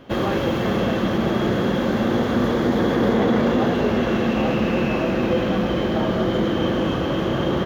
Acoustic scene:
subway